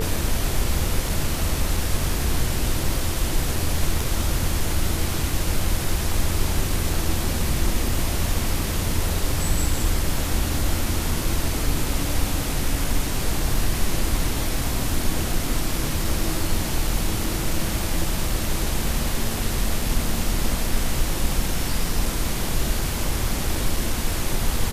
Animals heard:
Black-throated Green Warbler, Golden-crowned Kinglet